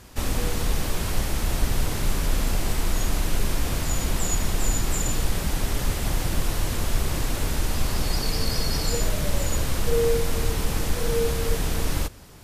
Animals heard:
Golden-crowned Kinglet, Mourning Dove, Yellow-rumped Warbler